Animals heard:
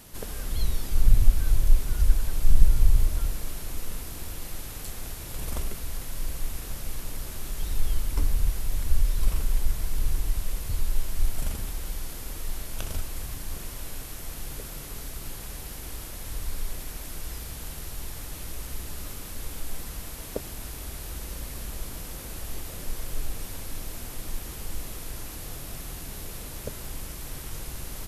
Hawaii Amakihi